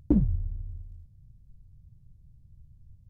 kick lowpassnoise2
I recorded these sounds with my Korg Monotribe. I found it can produce some seriously awesome percussion sounds, most cool of them being kick drums.
analog, bd, drum, filter, kick, low-pass, lpf, monotribe, noise, percussion